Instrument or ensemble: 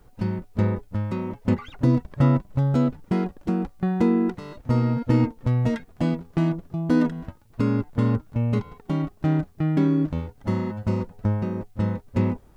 acoustic guitar